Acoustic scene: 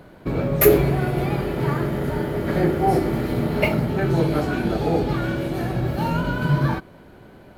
cafe